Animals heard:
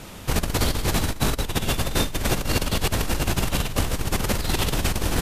Red-eyed Vireo, White-throated Sparrow